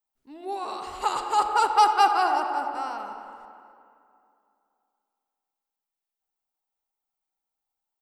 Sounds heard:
laughter, human voice